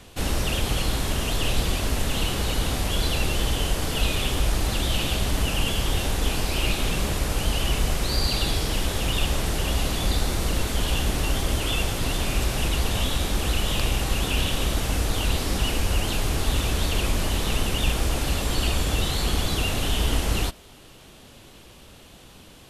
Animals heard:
Eastern Wood-Pewee, Red-eyed Vireo